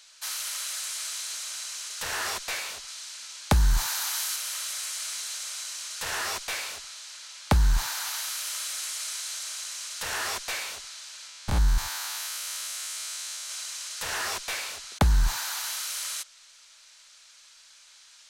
Grinding Beat 4
120 BPM Highly Processed Drum Beats
beats, effected, processed